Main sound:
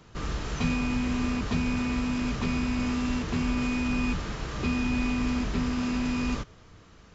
slide rail